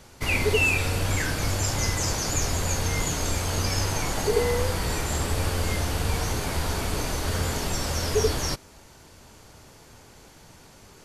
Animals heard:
Andean Motmot, Slate-throated Redstart, White-tipped Dove, Yellow-backed Oriole